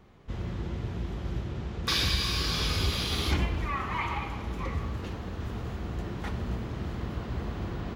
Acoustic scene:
subway